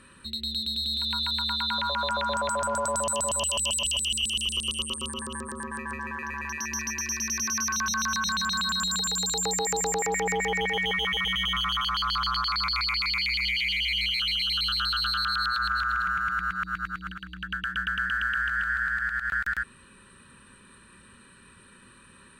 grainulated awesomeness2
awesome synth fart i made with granuizing a bass sound
grain, fart, granulized, bass, synth, granulated